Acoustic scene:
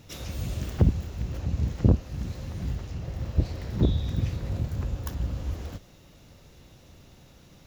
residential area